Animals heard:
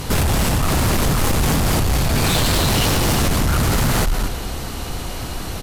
American Crow, Blue-headed Vireo, Hermit Thrush